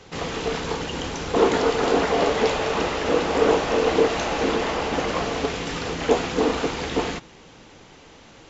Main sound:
pump